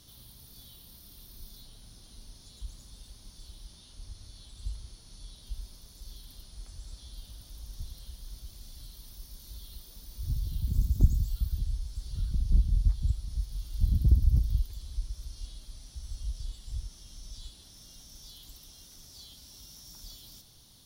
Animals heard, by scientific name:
Neotibicen pruinosus